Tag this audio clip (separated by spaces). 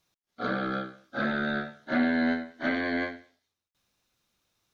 footsteps steps walks